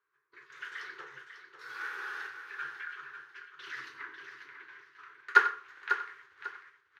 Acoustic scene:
kitchen